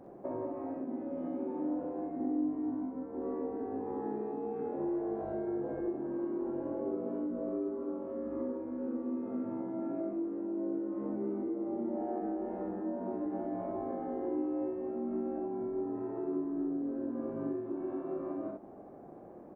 Alien ambience
Very alienating sound I created by heavily processing pink noise.